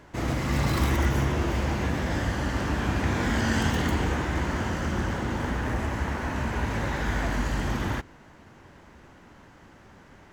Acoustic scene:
street